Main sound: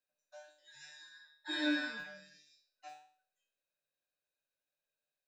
sigh